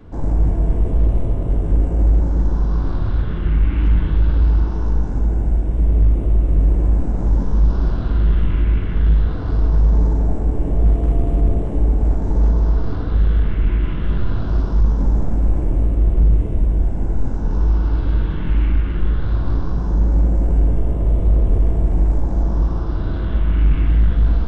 Spaceship hover engine rumble/drone thingy. I can't honestly think of a better description of it. Could also perhaps be used for, say, some sort of alien machinery running or something. It's up to you how to use it.
Made entirely in Audacity.